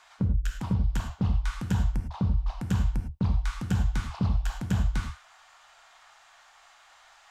A noisy techno loop with claps and finger snaps and funky kicks added.